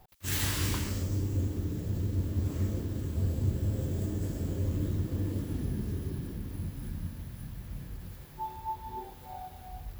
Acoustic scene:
elevator